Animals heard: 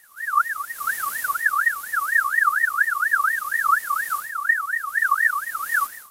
American Pipit